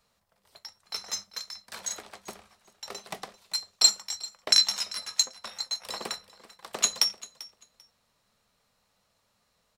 Beer bottles in a crate being moved
glass, bottle, crate, beer